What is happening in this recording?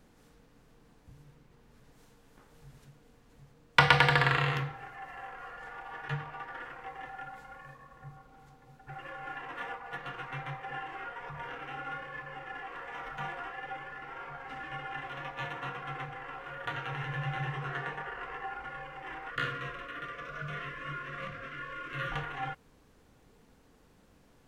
Ball on table
I recorded this for a pinball game I worked on. It's multiple sounds of a marble being dropped onto a hard table and rolling around. It's meant to simulate the sound of a pinball being put into play on a pinball table. Enjoy!
Pinball-roll, Marble, Clack, Drop, Multiple-drops, Pinball, Rolling, Multiple-rolls, Sharp, Marble-on-table, marble-bounce